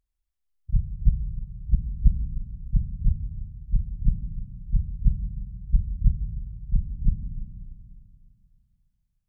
heartbeat-60bpm
A synthesised heartbeat created using MATLAB.